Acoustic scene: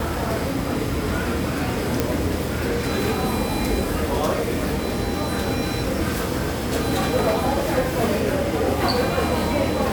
restaurant